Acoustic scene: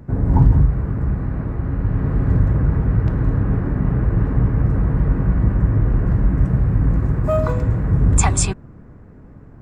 car